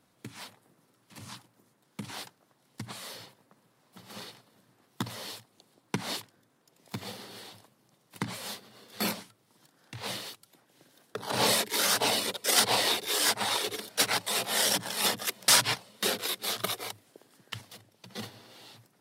Icy car
Removing ice from a car. Recorded with a Zoom H1.